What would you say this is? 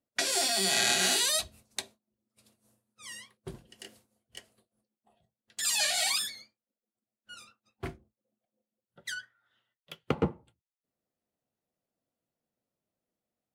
Cottage Wooden Doors - Assorted Squeaks and Creaks
Recorded in a vacation cottage with a Zoom h4 in Okanagan, BC, Canada.
cabin, closing, clunk, creak, door, rattle, squeak, squeaky, squeek, wooden